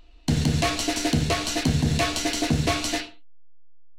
amen break with an amp effect applied